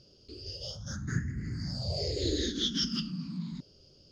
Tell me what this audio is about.
FTZ GC 110 SS11
Sounds of bigger and smaller spaceships and other sounds very common in airless Space.
How I made them:
Rubbing different things on different surfaces in front of 2 x AKG S1000, then processing them with the free Kjearhus plugins and some guitaramp simulators.
Hyperdrive, Outer